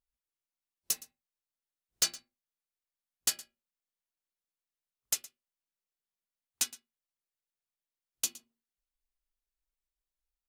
Throw stones on window glass
throwing small stones against the glass in the record room
stones, throw, window, glass